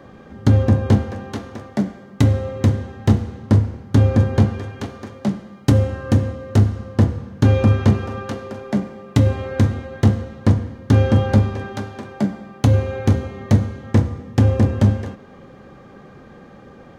African Drums Loop With A Reverb Piano Playing. It will loop perfectly!
Type: Wave
BPM: 69
Time: 00:00:20